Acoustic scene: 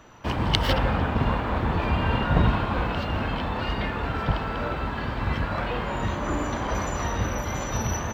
residential area